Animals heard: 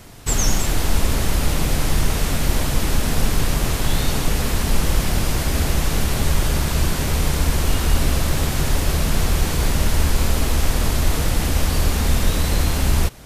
Black-and-white Warbler, Eastern Wood pewee, Hermit Thrush